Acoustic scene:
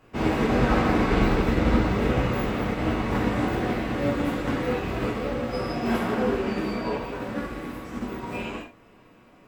subway station